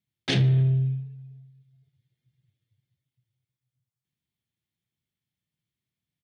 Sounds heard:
guitar, plucked string instrument, musical instrument, music